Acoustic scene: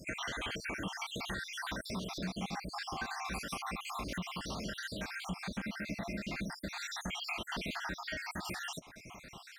cafe